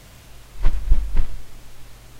Some fight sounds I made...
combat, fight, fighting, fist, hit, kick, leg, punch